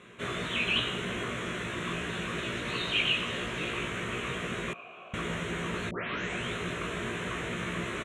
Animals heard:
Eastern Wood pewee, Ovenbird, Red-eyed Vireo